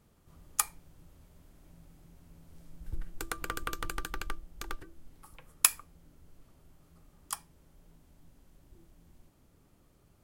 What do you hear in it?
clicks lamp
clicks, lamp, switch